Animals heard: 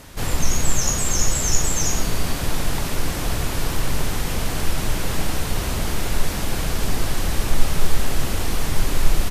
Black-and-white Warbler, Black-throated Green Warbler